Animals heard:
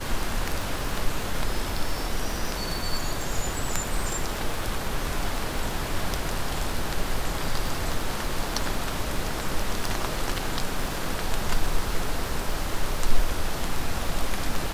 Black-throated Green Warbler, Blackburnian Warbler